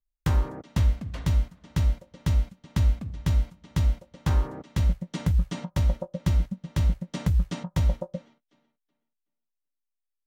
Don't Let Go LOOP 120 noVOX
Created in Reason 10 with NN19 patches. 120 bpm 4416